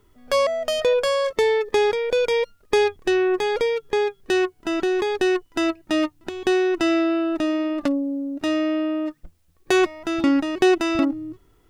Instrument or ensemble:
acoustic guitar